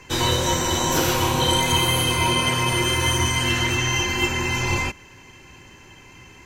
Myst Jungle Tribal Dark Thriller Vocal Atmo Woman Men Animals Birds Drone Cinematic Surround